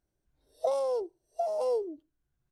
Bird - Artificial 2
This is an artificial bird sound, made with a human voice.
human, bird, voice, chirp, artificial